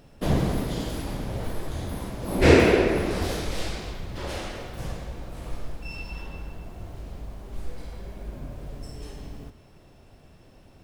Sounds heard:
run